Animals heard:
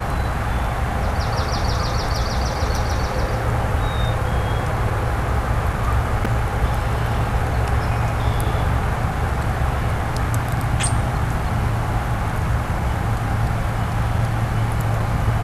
Black-capped Chickadee, Common Grackle, Red-winged Blackbird, Swamp Sparrow